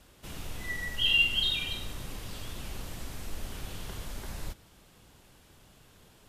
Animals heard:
Blue-headed Vireo, Hermit Thrush, Red-eyed Vireo